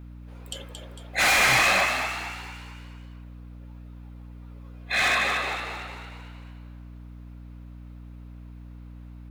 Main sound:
sigh